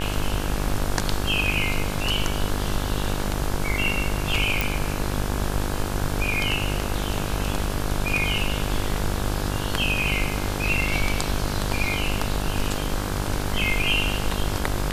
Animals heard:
American Robin, Red-eyed Vireo